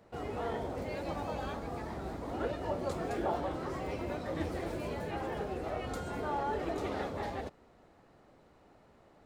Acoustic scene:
crowded indoor